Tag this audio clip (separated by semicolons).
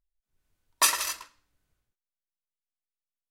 Panska; dishes; Czech; CZ; Pansk; canteen; drink; eating